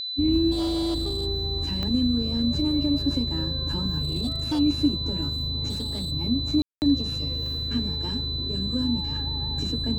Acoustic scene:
car